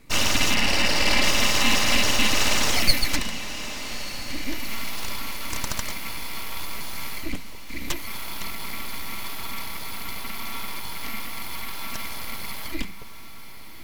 motor servo 3d printer 3d cutter industrial robot machine mechanical robotic factory
Recording of various movements with contact mic on the cutting head.